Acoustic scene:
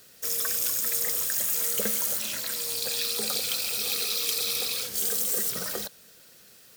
restroom